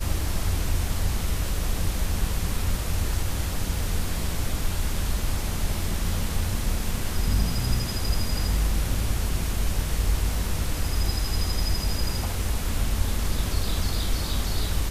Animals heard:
Dark-eyed Junco, Ovenbird